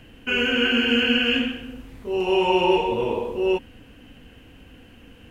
A singer is warming-up his voice before the rehearsal of a musical. He uses a piano to tune-up and does all sort of vocal exercises. Recorded in a theatre near Paris using a zoom h2n recorder in stereo M/S mode (90 degrees)
field-recording, lyrical-singing, musical, opera, practice, singer, singing, vocal-exercises, voice, warm-up